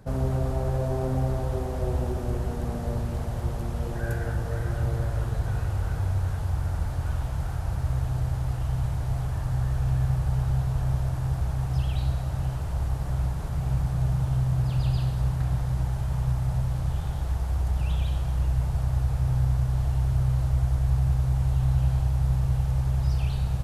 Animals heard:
American Crow, Red-eyed Vireo